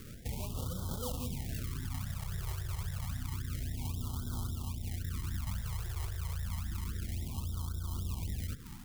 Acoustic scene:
bus